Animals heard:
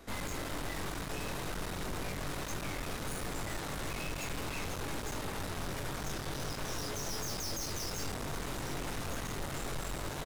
Slate-throated Redstart, Yellow-backed Oriole